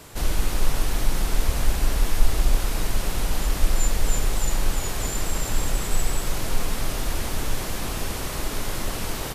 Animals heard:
Golden-crowned Kinglet, Red-breasted Nuthatch